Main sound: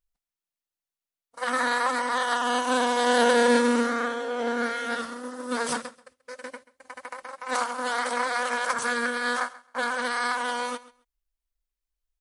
insect buzz